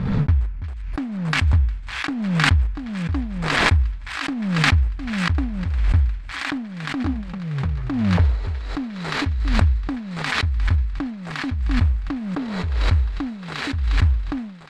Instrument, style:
drum kit, jazz